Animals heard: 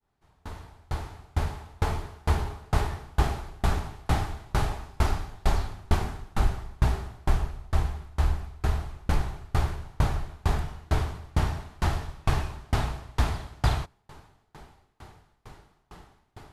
Ovenbird